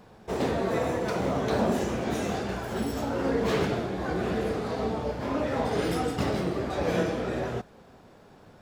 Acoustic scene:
restaurant